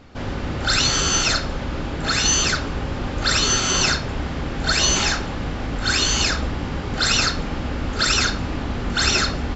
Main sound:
slide rail